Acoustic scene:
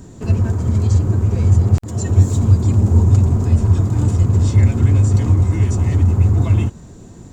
car